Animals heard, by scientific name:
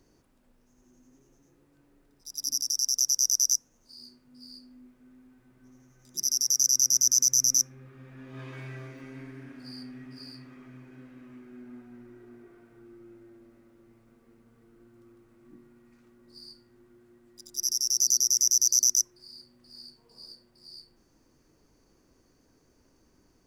Svercus palmetorum